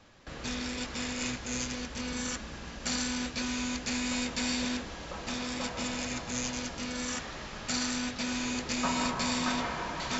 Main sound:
slide rail